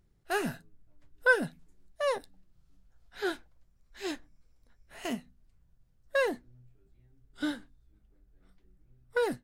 A happy expression.
surprise, foley, female